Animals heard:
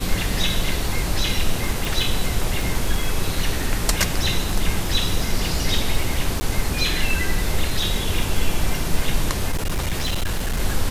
American Robin, Chestnut-sided Warbler, Hermit Thrush, White-breasted Nuthatch